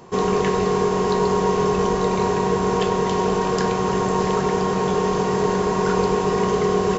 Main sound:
pump